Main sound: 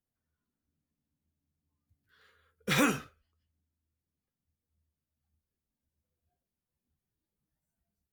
cough